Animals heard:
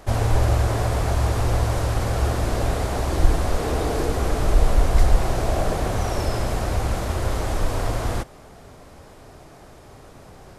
Red-winged Blackbird